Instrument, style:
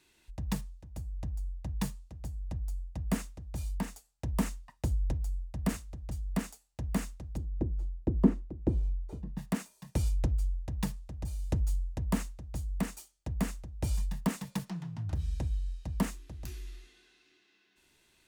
drum kit, rock